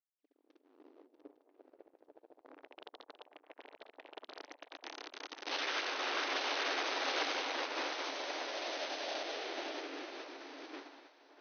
One in a series of long strange sounds and sequences while turning knobs and pushing buttons on a Synthi A.
glitch, sound-design, synthi, weird